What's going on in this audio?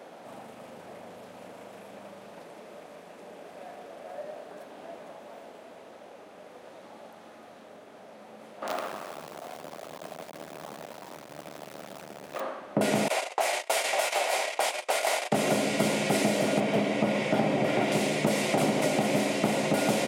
Drumming practise
Drummers practicing on the street at night.